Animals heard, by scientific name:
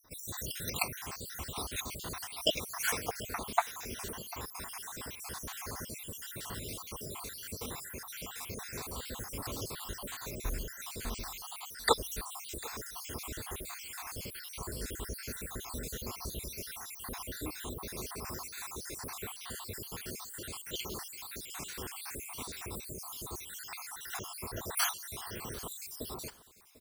Roeseliana roeselii